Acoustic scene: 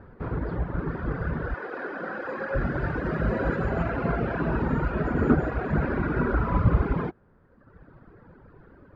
street